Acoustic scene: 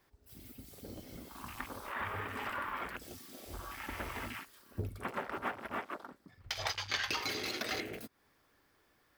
kitchen